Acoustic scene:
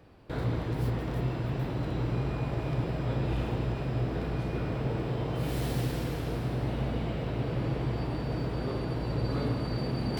subway station